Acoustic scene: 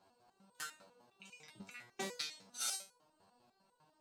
restroom